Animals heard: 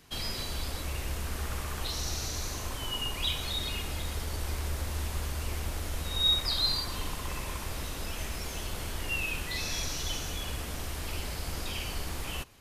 Hermit Thrush, Hermit Warbler, Western Tanager